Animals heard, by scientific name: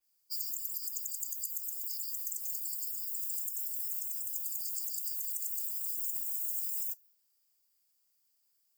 Decticus albifrons